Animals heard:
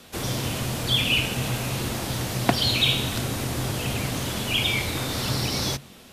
Black-throated Blue Warbler, Red-eyed Vireo